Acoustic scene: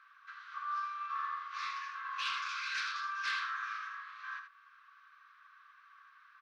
elevator